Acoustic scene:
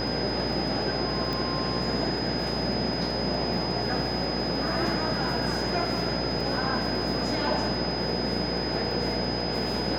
subway station